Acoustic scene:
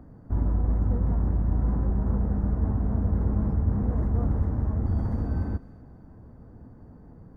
bus